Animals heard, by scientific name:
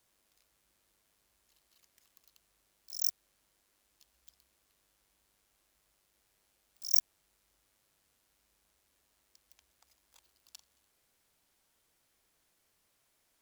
Melanogryllus desertus